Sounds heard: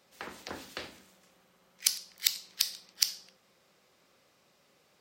footsteps